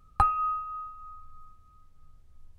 A crystal bowl hit with my finger. Tuned in Eb4. Taça de cristal batida com o dedo . Afinada em Eb4